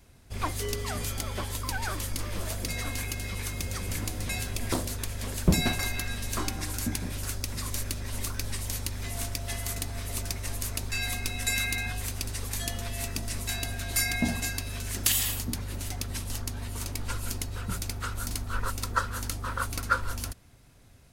zAlp 14 melken 2
sound of milking a cow in a barn in switzerland on an alp, recorded with a Zoom H4n in 2014
mechanicalmilker, fffkkkttt, cowmilking, melkmaschine, milkingmachine, alp